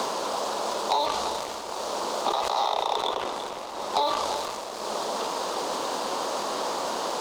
A squeeky old, thrift-store office chair. Comfy, but loud. Recorded on a Sony IC voice recorder and filtered for hissing. Two louder, groaning squeeks or squeels.
chair, effect, groan, groaning, lofi, squeek, squeeky, squeel